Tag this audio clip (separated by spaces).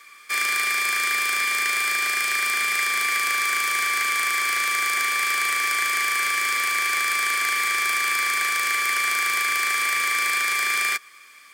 90s cam camcorder camera cassette DVCAM flash forward heads MiniDV pause play rewind stop tape video